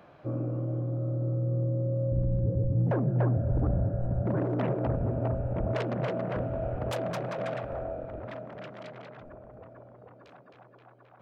Abstract Guitar SFX 003